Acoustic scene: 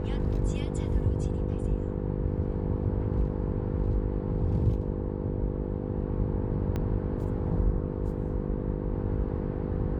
car